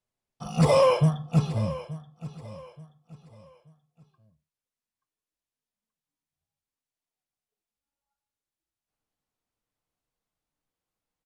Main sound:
cough